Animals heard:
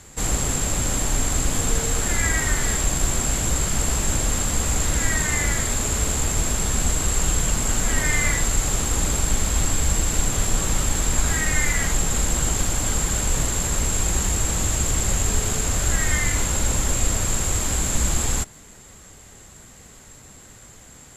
Long-tailed Manakin